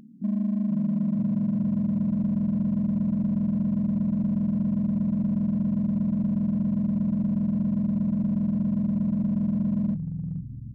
base+0o--3-chord--03--CDG--100-70-12
test signal chord pythagorean ratio
test, signal, pythagorean, ratio, chord